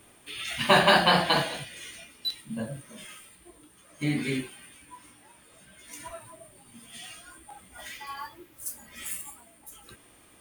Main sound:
cough